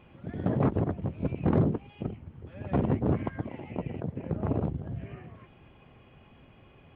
AUD-20140316-WA0001
I recorded this sound in Lloret de mar, a small town of Spain. It was a really windy day, I went to the beach to record the wind and the sea, because it was a bit stormy. You can also hear people, talking and laughing in the background. It was a really beautiful and sunny day!
breeze, laugh, sea, Spain, talk, voices, water, waves, wind